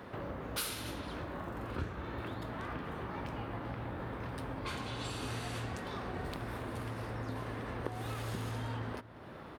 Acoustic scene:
residential area